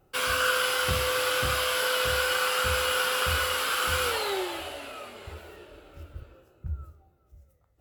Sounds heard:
footsteps, vacuum cleaner